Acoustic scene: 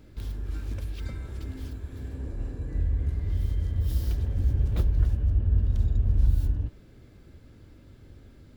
car